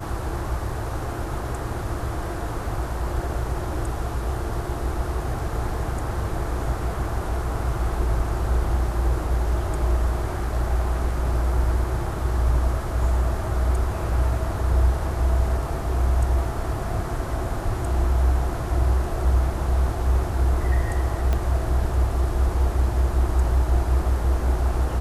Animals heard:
Blue Jay